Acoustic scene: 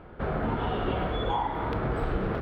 elevator